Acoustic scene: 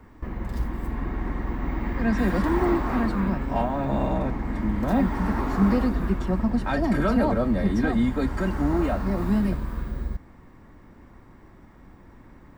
car